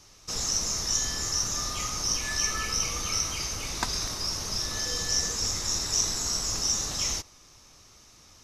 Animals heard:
Bluish-fronted Jacamar, Cinereous Tinamou, Gray-fronted Dove, Undulated Tinamou, White-winged Becard